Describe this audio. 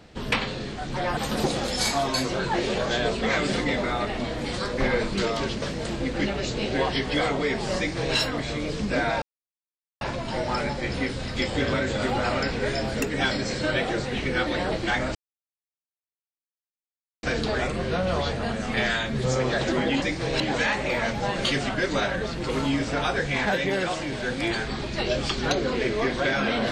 Lively Lunch Hour at Nautilus Diner, Madison, NJ
Recorded when my Husband & I were having lunch at our favorite diner. Lively crowd, some dishes and restaurant sounds.
Chatter, Crowd, Lively, Lunch, Restaurant